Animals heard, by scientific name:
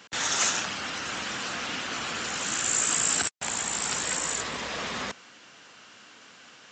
Tettigonia cantans